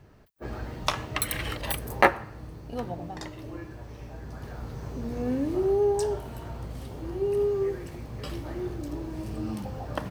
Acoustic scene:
restaurant